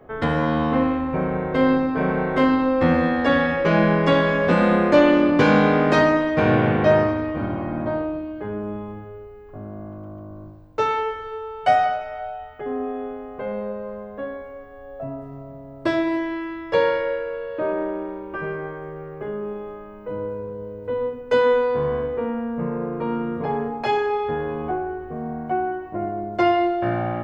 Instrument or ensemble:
solo piano